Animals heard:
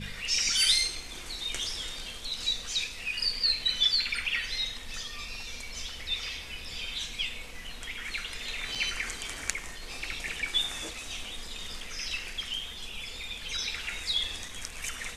Apapane, Iiwi, Omao, Warbling White-eye